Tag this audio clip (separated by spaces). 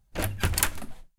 close door field-recording handle open